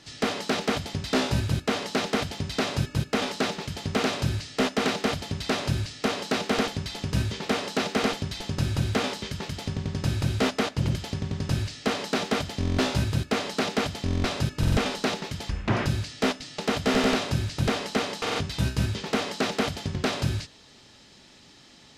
drumloop rework (slices) with vst slicex combination + vst dbglitch
vst edison - soundforge 7 (recording final sample)